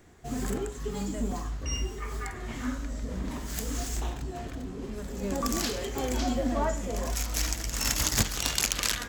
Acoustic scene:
crowded indoor